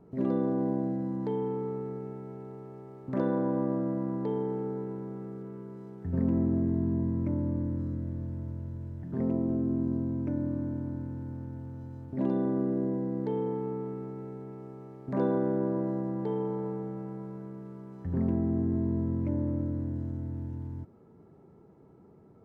Lofi Downtempo Keyboard / Rhodes Loop Created with Korg M3
80 BPM
Key of C Major
Portland, Oregon
May 2020
loop, keyboard, dark, chill, korg, lofi, rhodes, digital, downtempo, 80BPM, piano, keys